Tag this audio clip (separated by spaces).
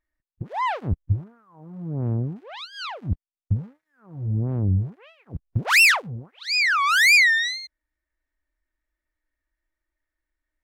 cartoon funny